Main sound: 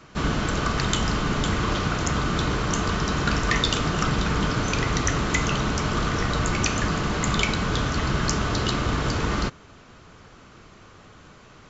pump